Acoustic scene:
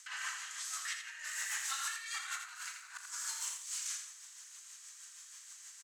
crowded indoor